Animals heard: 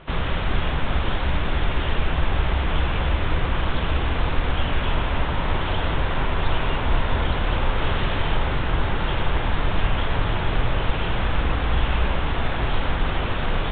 Black-throated Green Warbler